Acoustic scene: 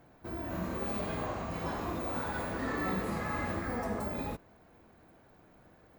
cafe